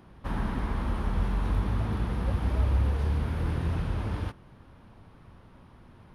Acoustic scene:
street